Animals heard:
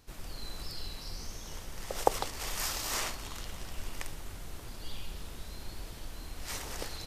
Black-throated Blue Warbler, Eastern Wood pewee, Red-eyed Vireo